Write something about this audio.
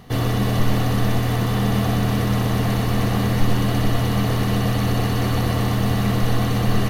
The sound of one of my computers fans and stuff.